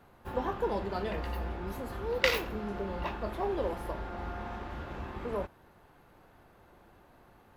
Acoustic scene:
restaurant